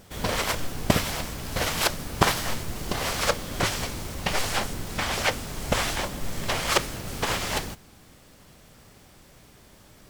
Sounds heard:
walk and footsteps